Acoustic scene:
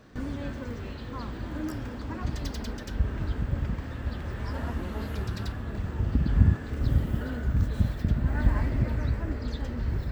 park